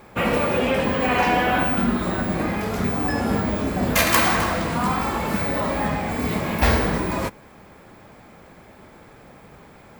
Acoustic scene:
cafe